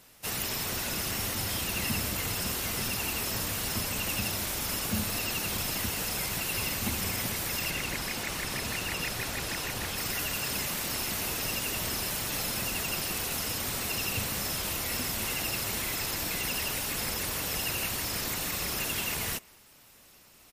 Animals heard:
Slender-tailed Nightjar